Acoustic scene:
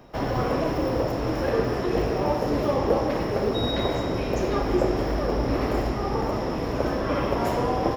subway station